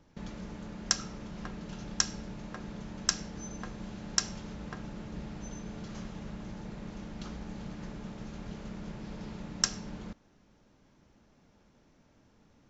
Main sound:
valve